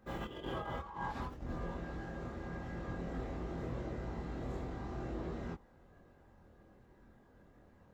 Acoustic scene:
subway